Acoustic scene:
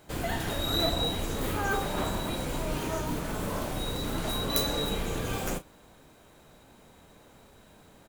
subway station